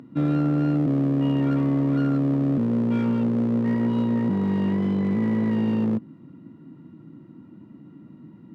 Paterne Austère
strange clarinet mixed with bass
clarinette, bass